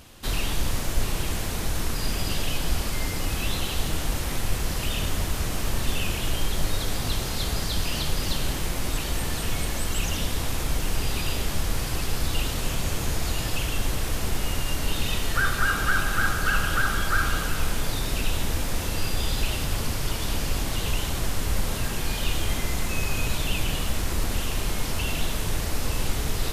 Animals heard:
American Crow, Black-capped Chickadee, Black-throated Green Warbler, Chipping Sparrow, Great Crested Flycatcher, Hermit Thrush, Ovenbird, Red-eyed Vireo